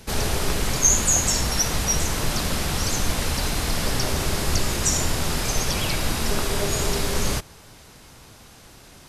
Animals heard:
Rufous-tailed Hummingbird